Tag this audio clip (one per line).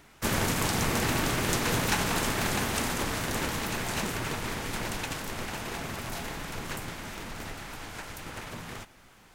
rain
rainy
water
weather